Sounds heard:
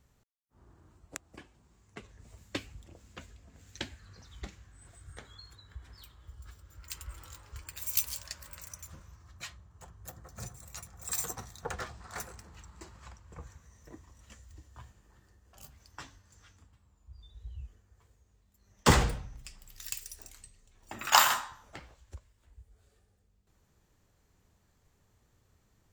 door open close, footsteps, keychain